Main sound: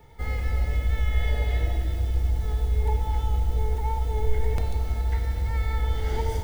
mosquito